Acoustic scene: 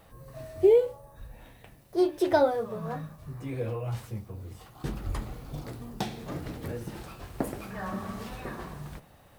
elevator